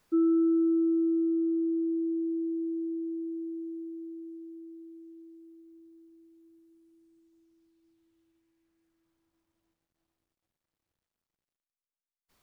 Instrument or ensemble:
vibraphone